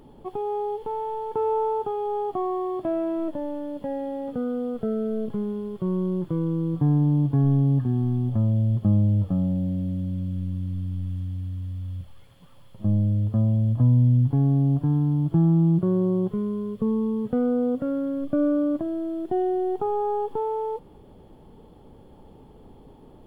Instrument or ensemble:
electric guitar